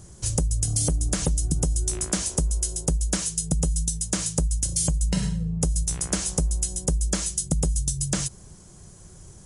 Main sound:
rooster crow